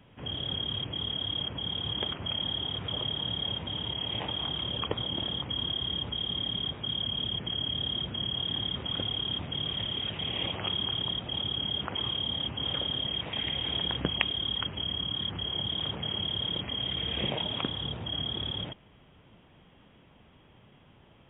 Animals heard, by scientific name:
Oecanthus pellucens